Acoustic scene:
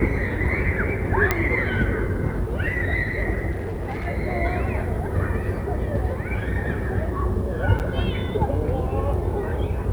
residential area